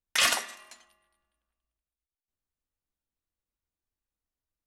Broken Metallic
Breaking a piece of handmade rejected pottery into a large aluminum brewing pot.
shatter, break, pottery, crack, chains, clatter, glass, smash, shards, grinding, breaking, crash, trash, crumble